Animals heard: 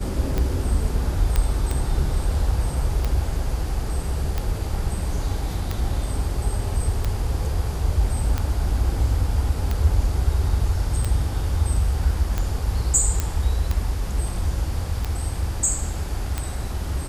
unidentified bird